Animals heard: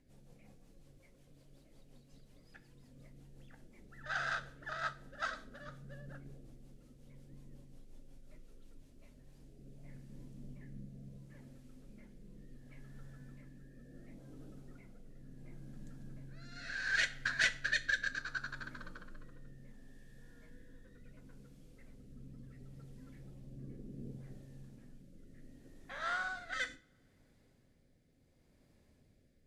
Erckel's Francolin, Hawaii Amakihi